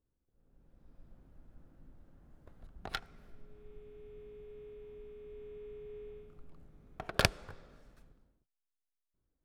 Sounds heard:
telephone, alarm